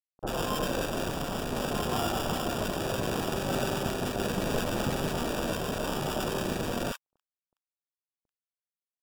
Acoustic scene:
cafe